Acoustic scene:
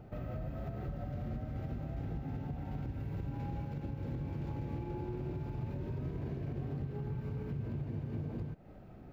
subway